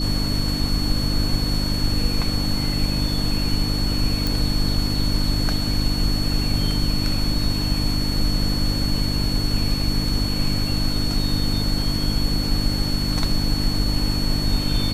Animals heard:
American Robin, Black-capped Chickadee, Hermit Thrush, Ovenbird